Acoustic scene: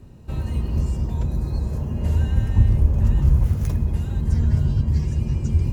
car